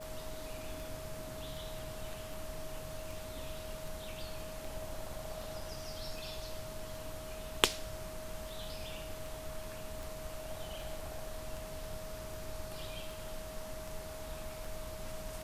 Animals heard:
Chestnut-sided Warbler, Red-eyed Vireo, Unknown Woodpecker